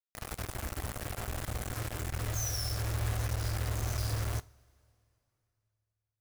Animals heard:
Red-winged Blackbird